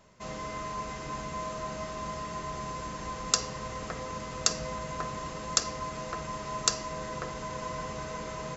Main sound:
valve